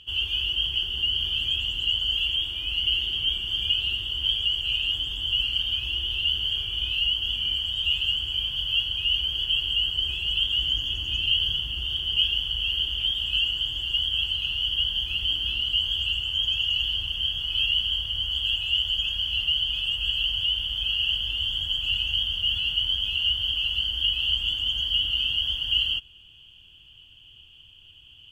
Sound of the spring peepers in March
field-recording, marshes, nature, new-england, small-town, swamp, frogs, ambience, spring, spring-peepers